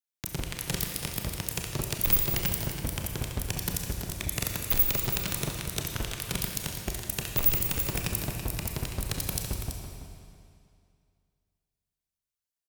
grain noise for live-set